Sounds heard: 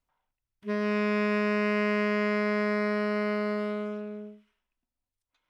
wind instrument and woodwind instrument, musical instrument, music